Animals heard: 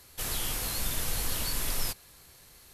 Eurasian Skylark